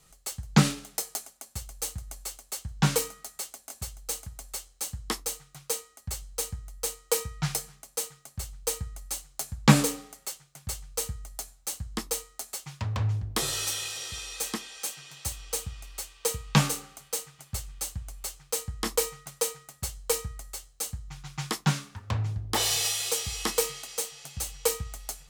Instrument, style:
drum kit, afrocuban